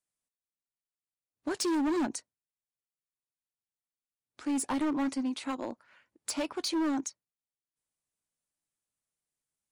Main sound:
speech